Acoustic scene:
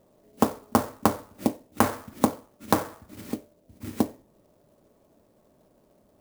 kitchen